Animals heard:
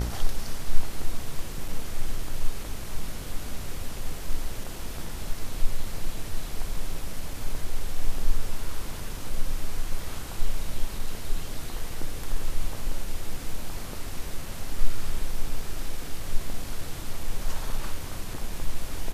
Ovenbird